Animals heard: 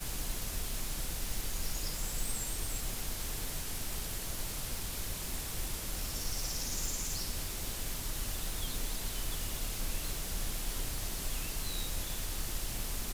Black-capped Chickadee, Blackburnian Warbler, Golden-crowned Kinglet, Northern Parula, Purple Finch